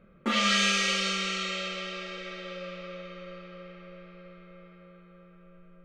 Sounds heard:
gong, percussion, musical instrument, music